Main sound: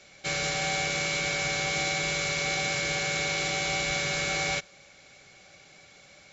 pump